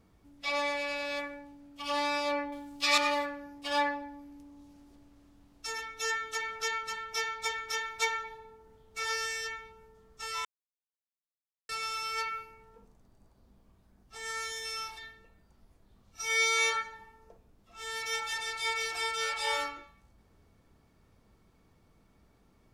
I recorded as 2 females and myself took turns playing and torturing a violin.